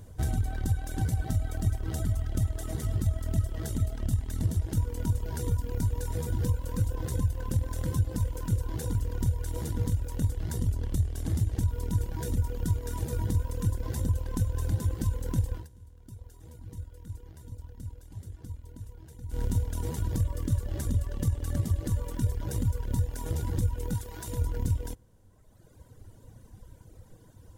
Fighting music I made a while ago for a game. Created with a synthesizer, Recorded with MagiX studio. edited with MagiX studio and audacity.